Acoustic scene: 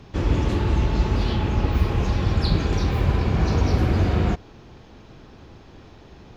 subway station